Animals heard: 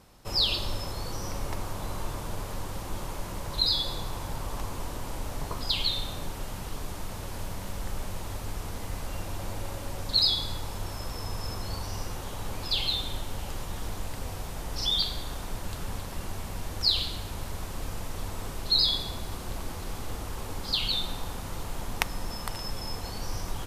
American Robin, Black-throated Green Warbler, Blue-headed Vireo